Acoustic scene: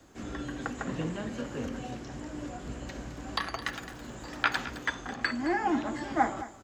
restaurant